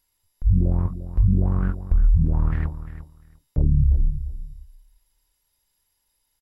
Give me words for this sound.
baslline1 einzeln
handplayed bass sounds on a korg polysix. space between the notes for sampling.
bassline, polysix